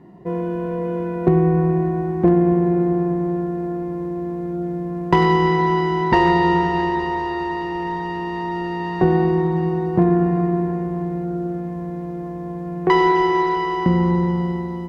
Circuit 7 - Keys 2
Synth Loop
124 BPM
Key of F Minor
lofi, psychedelic, loop, bass, industrial, oregon, electronic, synth, downtempo, experimental, synthesizer, evolving, noise, sample, portland, ambient, processed, hardware, music, percussion, dark, dance, analog, beat, digital, electronica